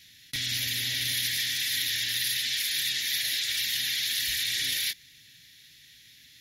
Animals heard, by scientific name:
Psaltoda harrisii